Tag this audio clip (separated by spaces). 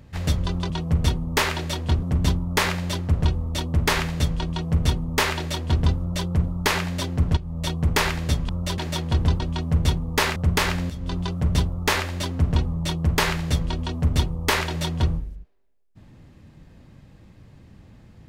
bass claps classic drums hip hop kick loop old rap sample school